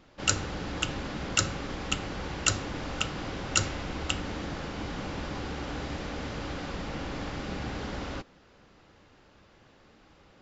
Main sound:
valve